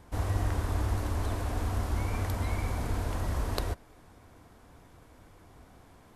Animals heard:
Tufted Titmouse